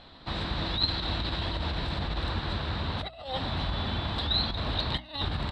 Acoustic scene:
park